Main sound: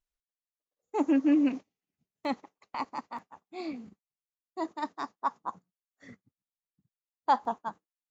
laughter